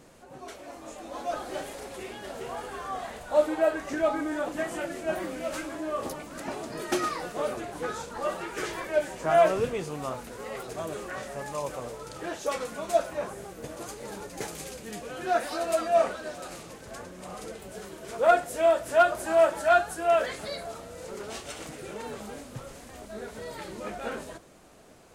stallholders sell their stuff
recorded Turkey/Istanbul/Fındıkzade Salı Pazarı/
baran gulesen
bazaar, stallholder